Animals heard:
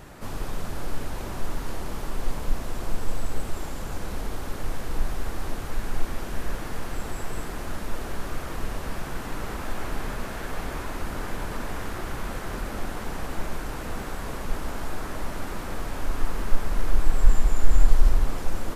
Golden-crowned Kinglet